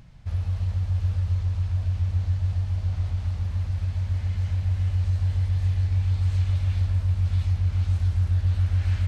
Big boat recording with Tascam DA-P1 and Sennheiser MKH-415T. Recorded on the 2nd of August 2005 in Utrecht.
boat, canal, field-recording, heavy, industrial, river, water